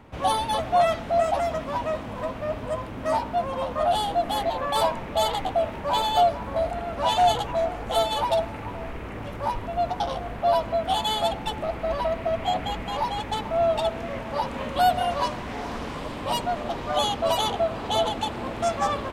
Pond full of swans
Recorded in a pond in Iceland
ducks, iceland, lake, nature, pond, swans, water